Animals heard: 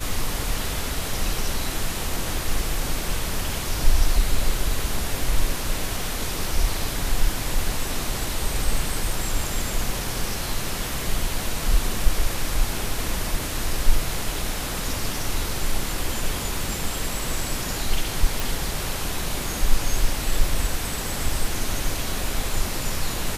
Golden-crowned Kinglet, Mountain Chickadee, Western Tanager